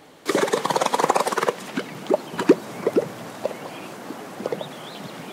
Elephants-Gargoullis
Noise from the stomach of a drinking elephant in Tanzania recorded on DAT (Tascam DAP-1) with a Sennheiser ME66 by G de Courtivron.
water, africa, elephant, tanzania, drinking